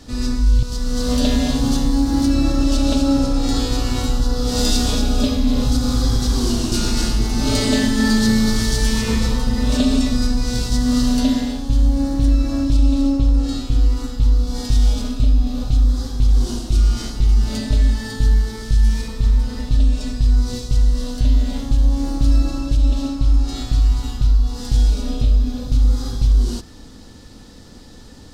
audacity base loop
couldn't get the audacity limiter to pump lol